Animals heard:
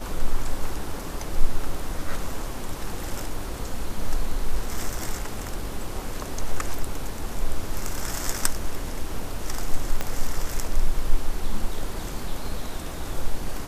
Ovenbird